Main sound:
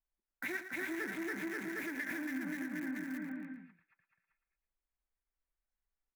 throat clearing